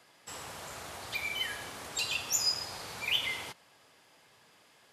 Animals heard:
Gray Catbird